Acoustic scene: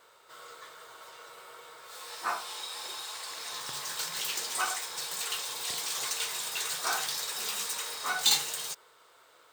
restroom